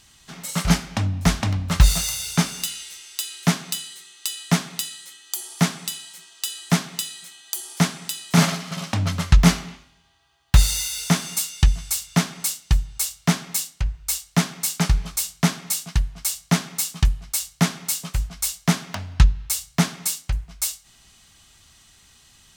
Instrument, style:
drum kit, jazz